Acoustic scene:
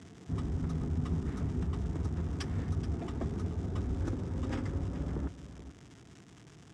car